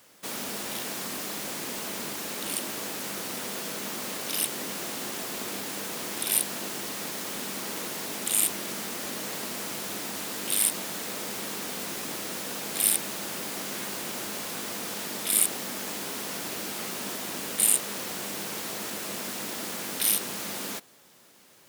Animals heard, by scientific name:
Chorthippus brunneus